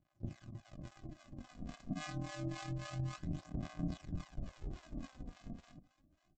massive distorted impact
An impact sound made using NI Massive, with additional processing.
noise, distorted, impact